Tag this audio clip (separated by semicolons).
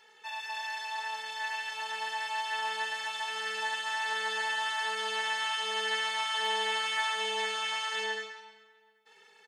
Instrument; Orchestra; Spook